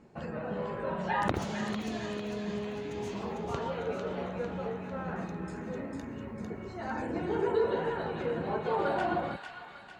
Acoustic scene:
cafe